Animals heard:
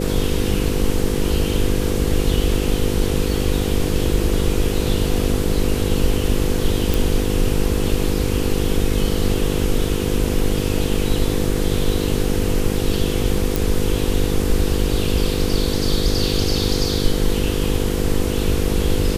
Ovenbird, Red-eyed Vireo